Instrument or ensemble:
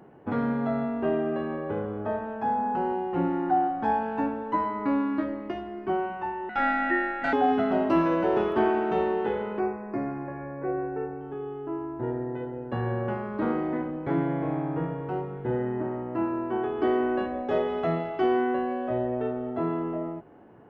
solo piano